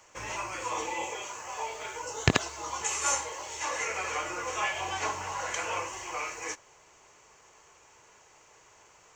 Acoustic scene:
crowded indoor